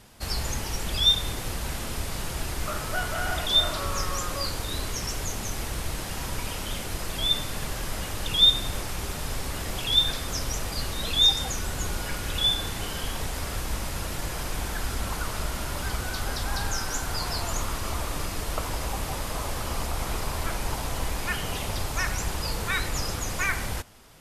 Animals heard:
White-browed Robin-Chat